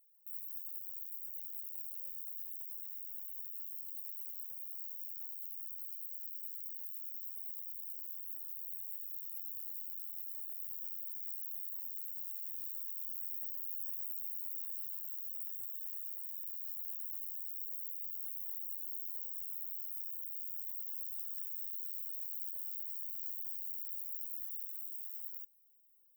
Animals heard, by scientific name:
Roeseliana roeselii